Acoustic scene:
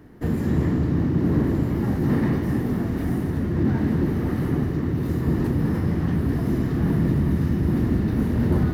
subway